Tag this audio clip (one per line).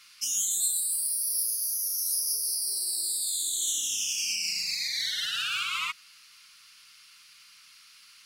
processed
sound
synthetic